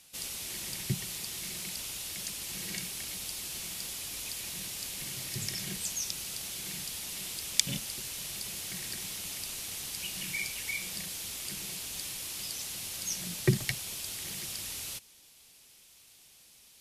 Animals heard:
Common Bulbul